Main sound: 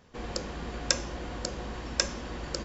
valve